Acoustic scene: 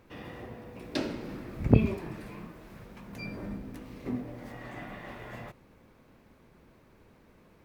elevator